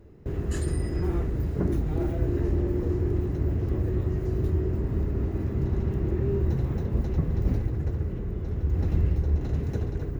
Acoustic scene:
bus